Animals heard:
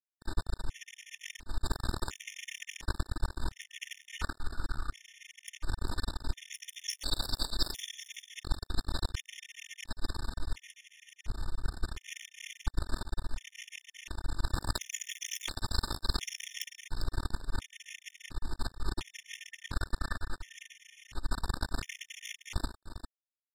American Crow, Blackburnian Warbler, Ovenbird